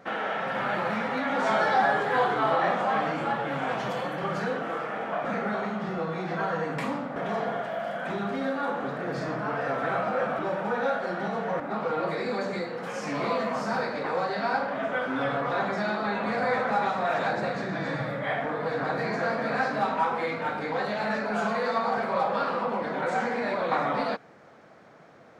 Ambiente - bar futbol 2
Environment interior bar with football on tv
MONO reccorded with Sennheiser 416
bar, football